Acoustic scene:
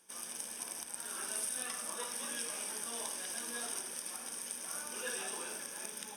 restaurant